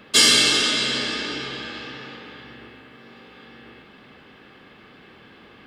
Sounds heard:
crash cymbal, cymbal, percussion, musical instrument, music